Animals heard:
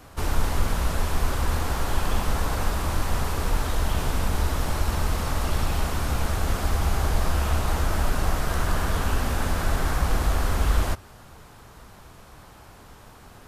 Red-eyed Vireo